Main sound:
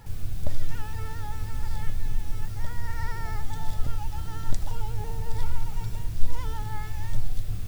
mosquito